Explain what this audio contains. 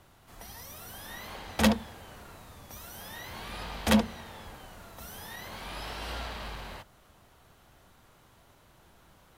Sounds of CD ram on my HP laptop. It is quite broken and sometimes it doesn't work at all. So I inserted some CD's and DVD's and here is the sound.